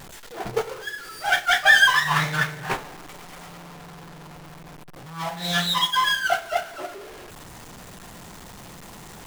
Opening and closing a creaky oven door. Recorded with AT4021 mics into a modified Marantz PMD661.